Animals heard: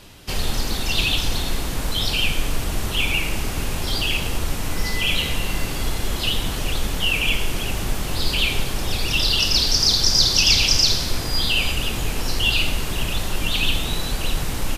Eastern Wood pewee, Hermit Thrush, Ovenbird, Red-eyed Vireo